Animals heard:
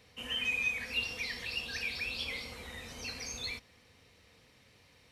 Hawaii Amakihi, Iiwi, Red-billed Leiothrix